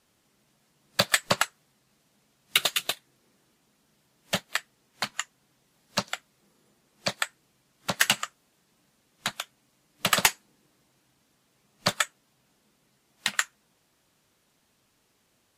Hunting and pecking on an old computer keyboard
aka, pretty much how everyone's Dad types. (I used an old Gateway 2000 keyboard, circa 1994, for this, in case anyone's curious.)
computer, hunting, hunting-and-pecking, keyboard, pc, pecking, slow, typing